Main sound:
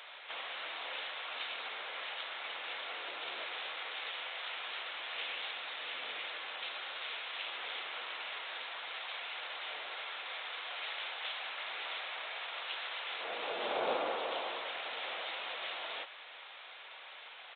thunder